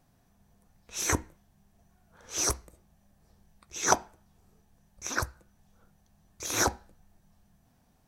a recording of cartoon licks.
Edit.
Thanks, InspectorJ (moderator).
I uploaded this after I finish my job (for scoring a music and additional foley/sfx) and by the time for cleaning, i found some of them were not used, were not even reviewed. I have several unused items. As I have benefited several times from this website, it's time to give back. Why not.
This was recorded in my home studio, using my condenser microphone, the iSK U99 (Neumann knock-off, so the seller and a friend said to me; I wouldn't know however.) Powered by Apogee Duet Preamp and simple shock-mount, I hope this recording clean enough for many uses. I recorded in close proximity, hence the high frequency a bit harsh. No edit. No effect. Cheers.